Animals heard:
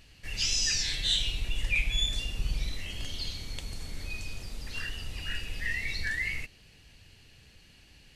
Apapane, Chinese Hwamei, Hawaii Amakihi